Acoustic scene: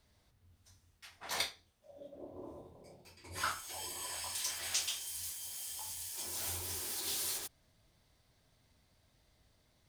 restroom